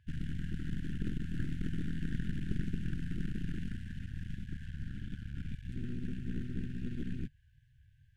Henkilöauto, ajoa, Citroen 2 CV / A car, start, driving on asphalt, slow down, engine shut down, interior, Citroen 2 CV, a 1981 model
Citroen 2 CV, vm 1981, rättisitikka. Käynnistys ja ajoa asfaltilla n. 80 km/h, pysähdys, moottori sammuu. Sisä.
Paikka/Place: Suomi / Finland / Vihti
Aika/Date: 09.08.1995